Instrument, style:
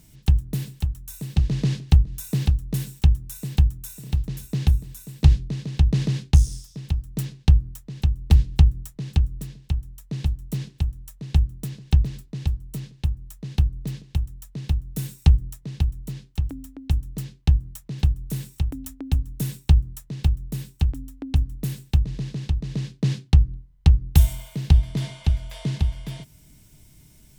drum kit, afrocuban